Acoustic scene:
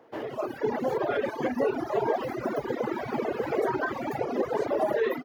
subway station